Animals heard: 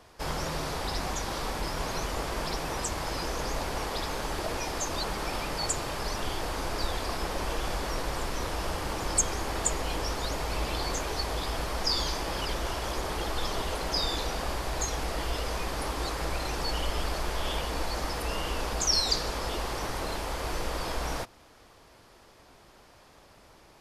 Cabanis's Wren, Social Flycatcher